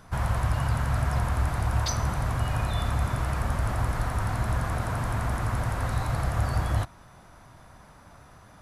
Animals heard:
Gray Catbird, Red-winged Blackbird, Wood Thrush